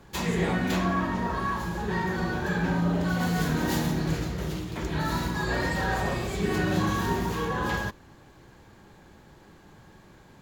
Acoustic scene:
restaurant